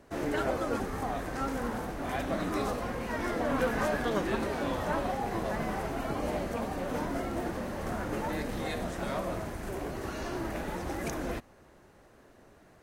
street sounds Seoul
Recorded while walking through the streets in Seoul, South Korea
Korean, Seoul, street, voices